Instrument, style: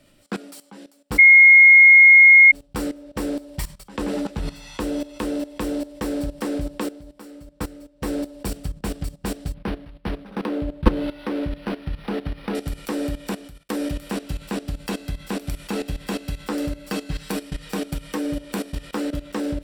drum kit, soul